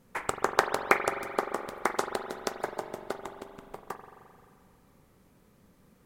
Hands Clapping
waking, applause, field-recording, up, patriotic, someone